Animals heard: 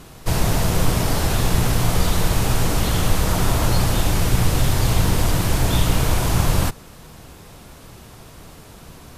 Black-throated Green Warbler, Evening Grosbeak, Red-eyed Vireo